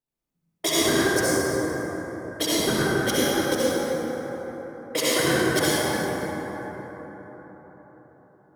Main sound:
cough